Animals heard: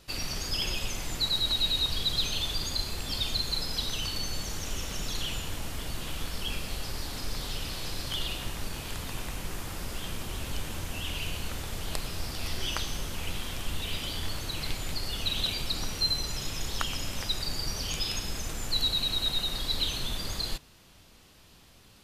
Black-throated Blue Warbler, Ovenbird, Red-eyed Vireo, Winter Wren